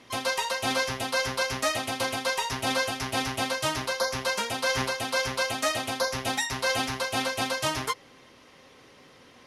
Inspired by the main intro theme for the 1980's show Airwolf! This loop is played in key C. You can likely change the key in your audio program like Audacity.
Need a retro intro to go with that?
Thanks!